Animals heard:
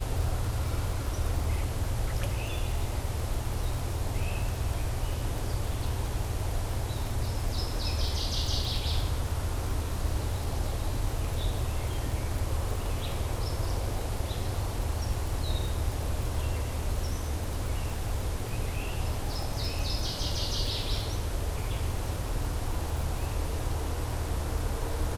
Gray Catbird, Great Crested Flycatcher, Northern Waterthrush